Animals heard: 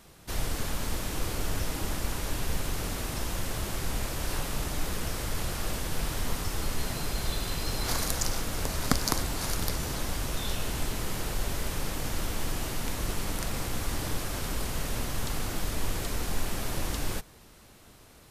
Yellow-rumped Warbler